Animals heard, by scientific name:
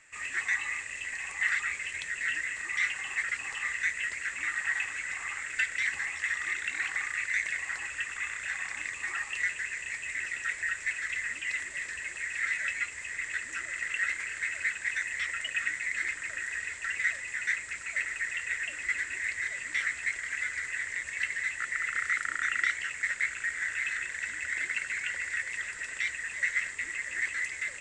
Boana bischoffi, Boana prasina, Leptodactylus latrans, Physalaemus cuvieri, Sphaenorhynchus surdus